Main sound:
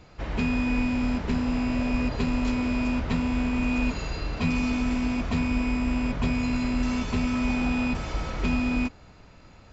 slide rail